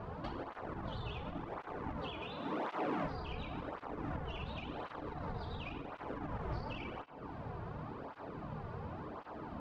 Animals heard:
Dark-eyed Junco, Red-eyed Vireo